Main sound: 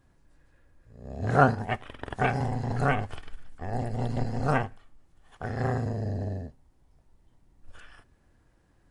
dog bark